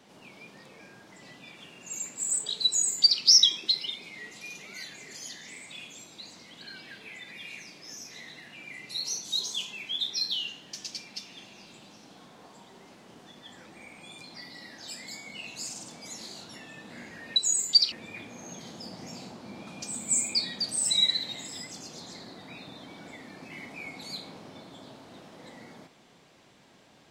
20170618 city.garden.robin
Robin singing at close distance, Blackbird singing and city park ambiance in background. Recorded on Duque da Terceira Park (Angra do Heroismo, Azores, Portugal) using a PCM-M10 recorder with internal mics
birds, birdsong, blackbird, field-recording, forest, nature, park, robin, spring